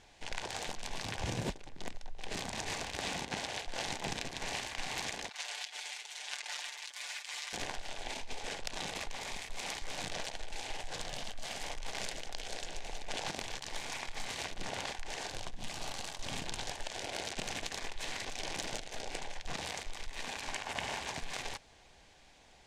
Plastic bag 2. Recorded with Behringer C4 and Focusrite Scarlett 2i2.